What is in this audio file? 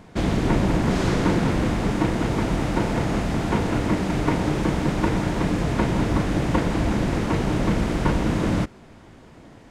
Arcelor warmwalserij
This recording is a mix of a mono recording, done with a Sanken CS3e on a Roland R-26, and a stereo recoring, with pair of DPA 4060 on a Sound Devices 702, of the same scenery, yet from a different listening point. The mono and stereo file were then put together in reaper.
The recording was done in the hot strip mill of Arcelor Mittal on the 6th of march 2015.